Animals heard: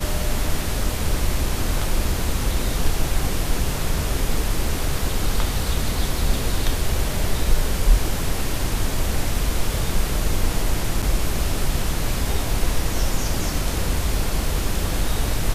American Redstart, Ovenbird